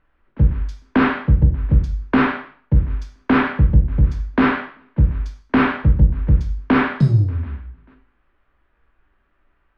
Jarbie Drum Intro
Playing around in Ableton Live 10 Lite, with my Alesis Recital Pro and iRig Keys midi devices. Might make a great podcast intro. Drums are "Jarbie Kit" in AL10L.
alesis, beat, drum, intro, introduction, irig, jarbie, podcast, theme